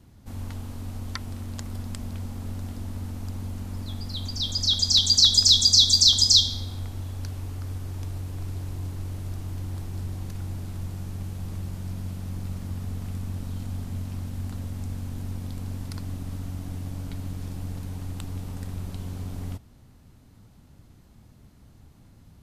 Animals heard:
Ovenbird